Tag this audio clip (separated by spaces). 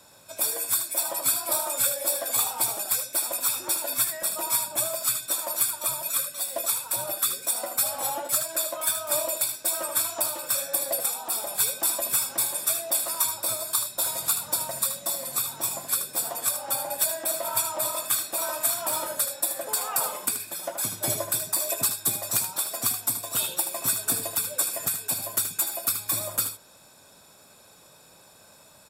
kirtan bhajan hindi Kirtana